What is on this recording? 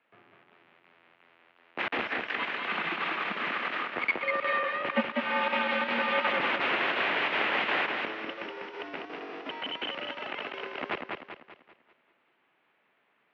more data noise
computer, data